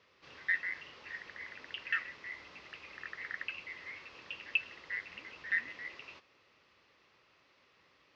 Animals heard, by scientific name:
Boana bischoffi, Leptodactylus latrans, Sphaenorhynchus surdus